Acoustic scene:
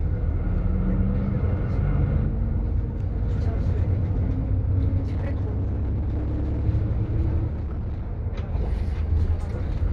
bus